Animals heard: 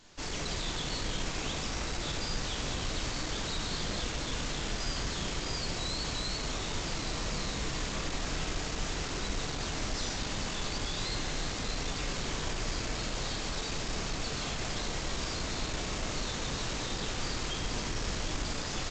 Eurasian Skylark, Hawaii Amakihi